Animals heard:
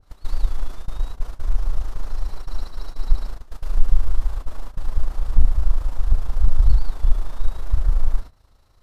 Eastern Wood pewee, Pine Warbler